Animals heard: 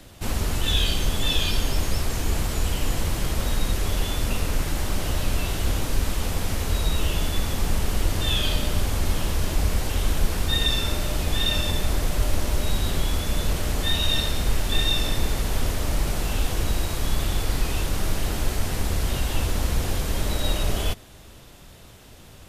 Black-and-white Warbler, Black-capped Chickadee, Blue Jay, Blue-headed Vireo